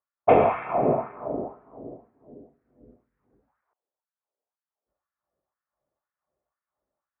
spotlight-stereo
large searchlight turning on in medium outdoor space. to make effect sound closer increase low-end. 2-channel stereo.
floodlight, movie-feature